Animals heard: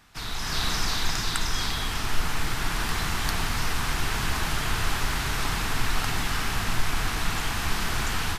Ovenbird